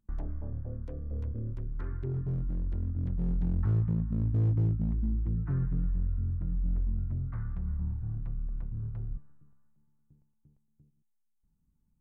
When your character face to the danger, use this sound.